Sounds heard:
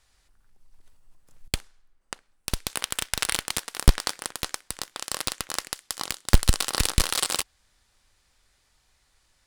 fireworks, explosion